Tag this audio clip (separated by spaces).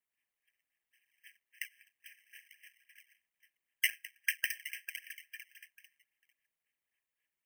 wood firewood chop axe logs